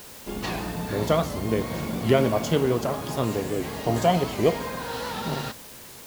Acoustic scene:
cafe